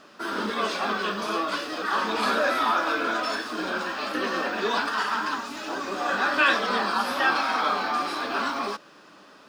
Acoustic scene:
restaurant